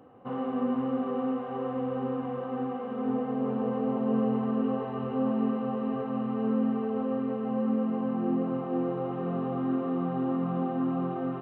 This is is a track with nice sound. It can be perfectly used in cinematic projects. Warm and sad pad.
Music & Project Files: DOWNLOAD
Regards, Andrew.
melodic, space